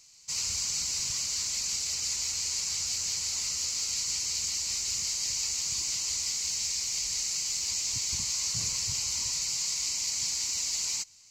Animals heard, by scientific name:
Cicada orni